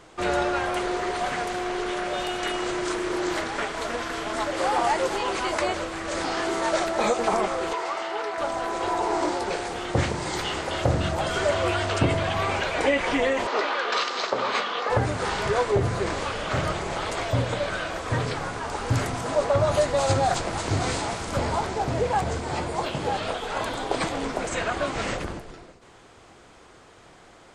a soundbite from a field recording of a maidar (future era buddha) "circumnambulation" (was nor really a circumnambulation but they kind of call it that)-a religious procession held anually on the streets of ulaanbaatar from the biggest active monastery in the country to a second biggest in the city both located on opposite sides of the central part of town. recording from may 2011.
ceremony, field-recording, maidar-circumnambulation, ulaanbaatar